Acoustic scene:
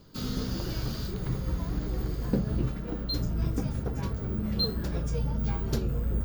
bus